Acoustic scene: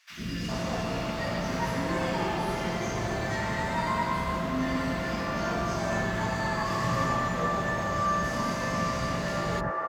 cafe